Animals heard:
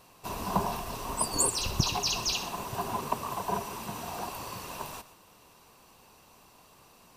Cinnamon Bracken-Warbler